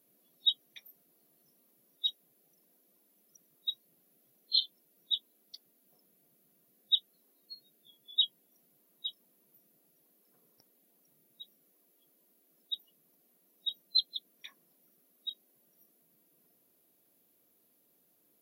Sparse birdsong, evening, sagebrush plateau of northern New Mexico.
bird, birds, birdsong, field-recording, nature, wildlife